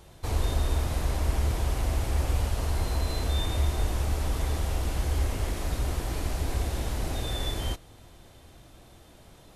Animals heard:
Black-capped Chickadee